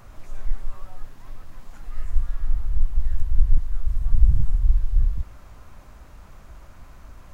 race car subaru screeching tires
car, race, screeching, subaru, tires